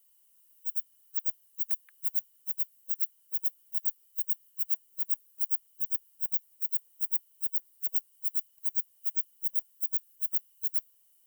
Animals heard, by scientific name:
Platycleis intermedia